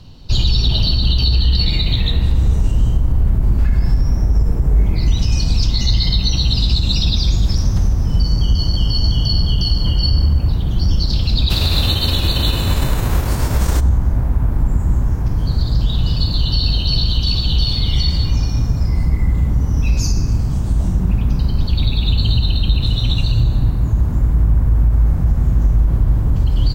Pretty nondescript recording of a Black Redstart.
spring, blackstart, field-recording, bird